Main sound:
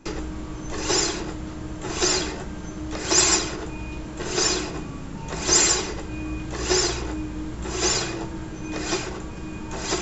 slide rail